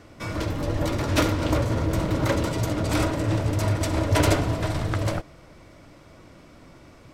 This sound was recorded inside the upf poblenou library. We can hear an empty metalic trolley being carried by a library employee. The recording was made with an Edirol R-09 HR portable recorder and it followed the movement of the trolley. The microphone was separated 40 centimetres from the source.